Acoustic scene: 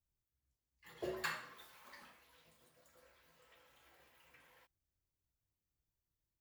restroom